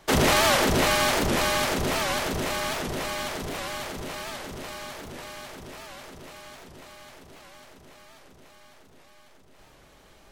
dub siren 6 1
A strong siren effect.
synthesized, fx, rasta, alarm, space, effect, siren, dub, scifi, reverb, synthedit, reggae